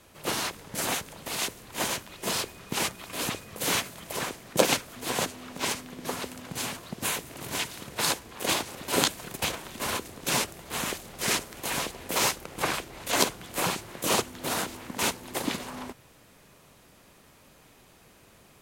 soupani nohama po zasnezene silnici
shuffling along a snowy road
footsteps, shuffling, snow, walk, walking